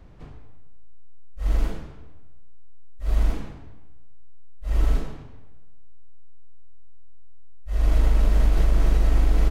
SYnth NoisesAK
Even MORE SYnthetic sounds! Totally FREE!
amSynth, Sine generator and several Ladspa, LV2 filters used.
Hope you enjoy the audio clips.
Thanks
Factory, Machine, Machinery, Sci-Fi, Strange, Synthetic, Weird